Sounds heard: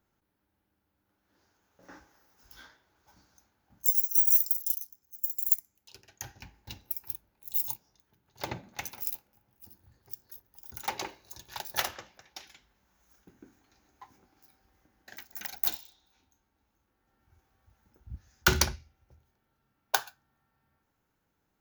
door open close, footsteps, keychain, light switch